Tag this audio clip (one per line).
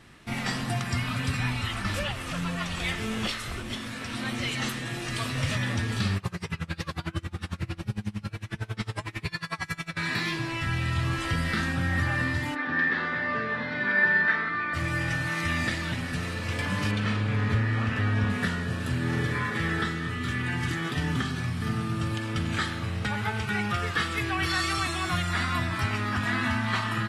crowd
fireworks
performance
karnavires
malta
festival
poznan
theatre
poland